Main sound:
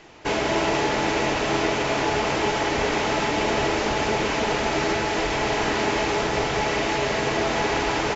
fan